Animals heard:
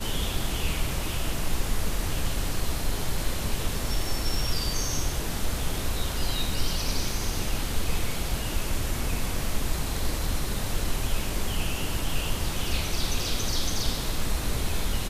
American Robin, Black-throated Blue Warbler, Black-throated Green Warbler, Ovenbird, Scarlet Tanager, Veery